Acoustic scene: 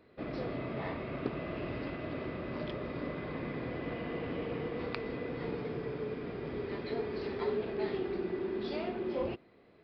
subway